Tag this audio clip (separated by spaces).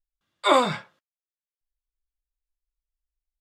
scream exclamation hurt male pain effect grunt hit yell